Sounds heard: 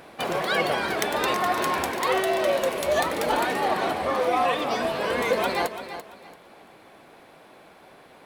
crowd, human group actions